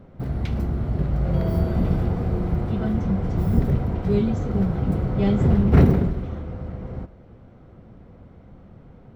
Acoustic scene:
bus